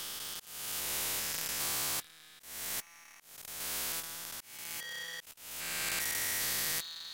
DEF - Bleilop
Synthetic "digital zipper"-type sound. Movement across the stereo field. Loops well with the distortion occurring on the beat.
digital, distortion, error, industrial